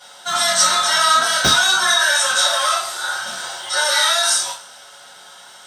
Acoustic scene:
crowded indoor